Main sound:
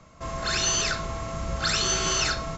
slide rail